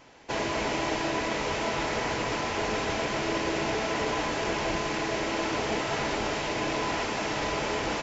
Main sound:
fan